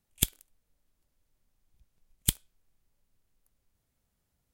Bic lighter, recorder with zoom h4n pro. No postprocessing.